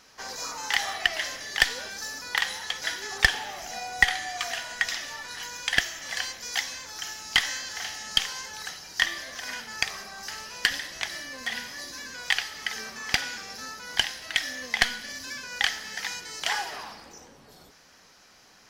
Bastoners de Terrassa
A group of bastoners performing stick-dance accompanied by a gralla through the strees of the district (passacarrer). Sounds of steps, voices, clapsticks and small bells attached to the ankles of their costume. Recorded during the main festivities of Sant Andreu district, 30 nov 2013. Zoom H2.
bastoners, bells, clapsticks, dance, gralla, sonsstandreu, stick